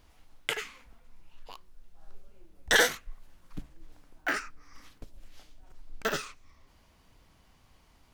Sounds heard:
human voice